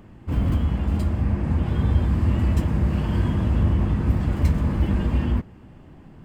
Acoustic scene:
bus